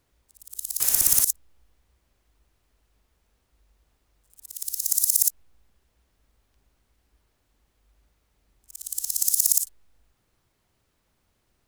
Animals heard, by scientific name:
Chrysochraon dispar